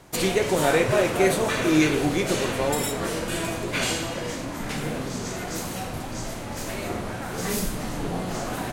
20Toma1PALOMINORestauranteVOCESCaldodecostilla
field-recording, grabacion-de-campo, paisaje-sonoro, palomino-sounds, proyecto-SIAS-UAN, SIAS-UAN-project, sonidos-de-palomino, soundscape